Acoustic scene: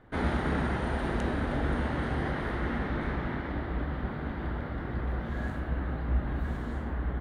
street